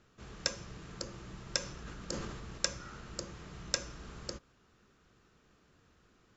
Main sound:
valve